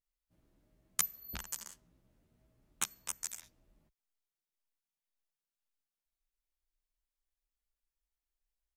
A pin drops.
drop, pin